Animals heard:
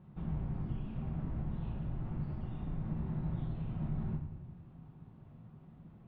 Red-eyed Vireo